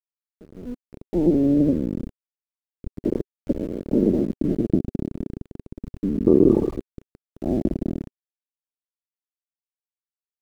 sonido tripas
ruido tripa belly noise
tripa, noise, ruido, belly